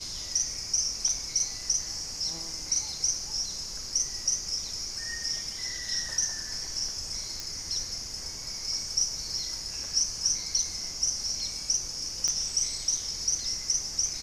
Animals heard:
Black-faced Antthrush, Black-tailed Trogon, Dusky-capped Greenlet, Hauxwell's Thrush, Ringed Woodpecker, unidentified bird